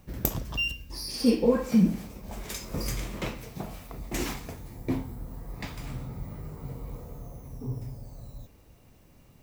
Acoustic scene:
elevator